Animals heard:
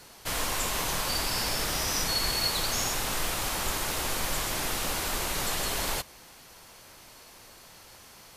Black-throated Green Warbler